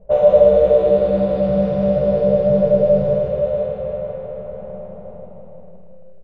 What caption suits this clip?
Something noisy with some ambience,with a lot of a lousy reverb...